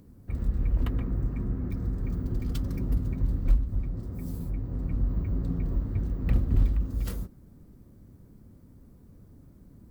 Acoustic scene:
car